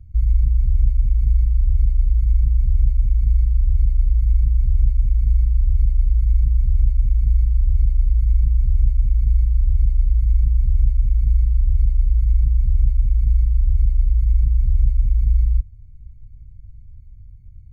Huge vehicle sound
This sounds is perfect for UFOs :)
Its a deep sound made from 35 Hz bass.
bass, fiction, scifi, space, ufo